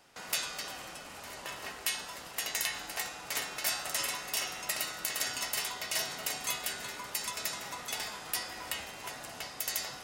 metal-drops
Rain dripping on a flat metal.
End of summer 2017. Vivers Park, Valencia, Spain.
Sony IC Recorder and Audacity by Cristina Dols Colomer.